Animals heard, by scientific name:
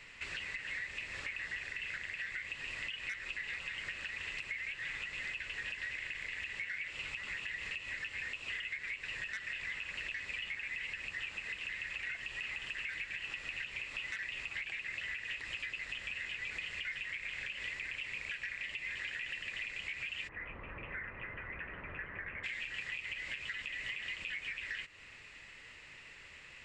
Boana bischoffi, Sphaenorhynchus surdus